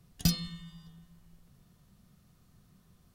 junk box002a
A short springy noise with a dissonant undertone.
noise, spring